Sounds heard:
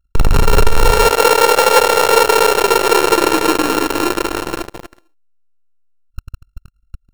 thunderstorm